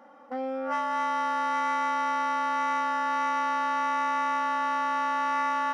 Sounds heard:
wind instrument and woodwind instrument, musical instrument, music